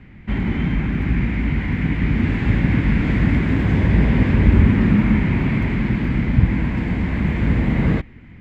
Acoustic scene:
street